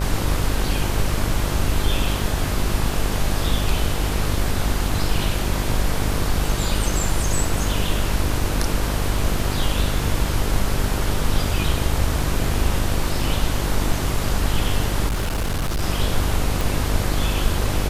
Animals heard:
Blackburnian Warbler, Red-eyed Vireo